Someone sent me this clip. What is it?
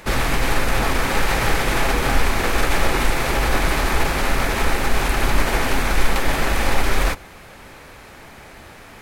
There was medium rain on Long Island, NY. I put my r-09hr in my Lexus SUV and pressed record. Edited to be a seamless loop